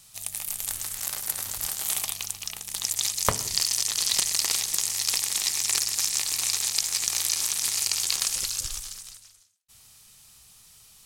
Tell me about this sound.
me cooking vegetables in butter